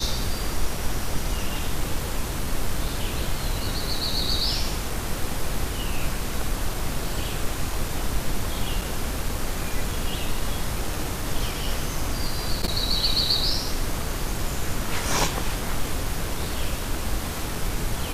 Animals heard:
Black-throated Blue Warbler, Black-throated Green Warbler, Ovenbird, Red-eyed Vireo